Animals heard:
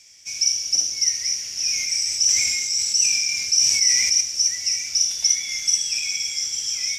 Amazonian Grosbeak, Buff-breasted Wren, Hauxwell's Thrush, unidentified bird